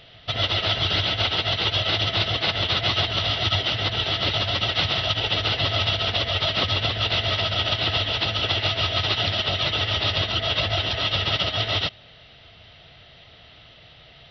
An engine sound from a reaktor synth I built which can produce many different types of engine and mechanical sounds, using the granular synthesis of reaktor 3.
Engine revs up, runs for a bit, then cycles down
engine, machine, motor, reaktor, rev